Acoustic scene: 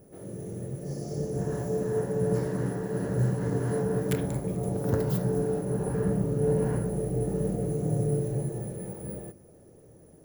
elevator